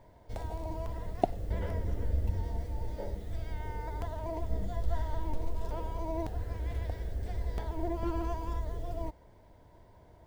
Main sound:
mosquito